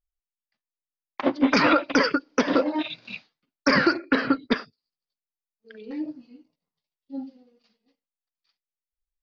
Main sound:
cough